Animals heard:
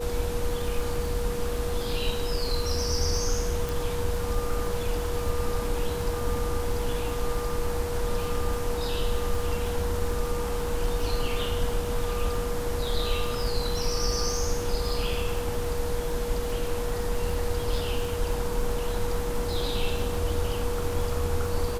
Black-throated Blue Warbler, Red-eyed Vireo